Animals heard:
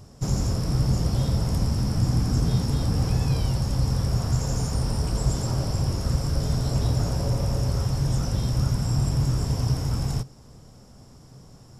Black-capped Chickadee